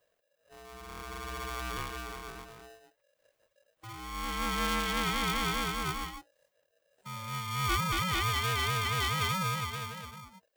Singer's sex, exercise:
male, long tones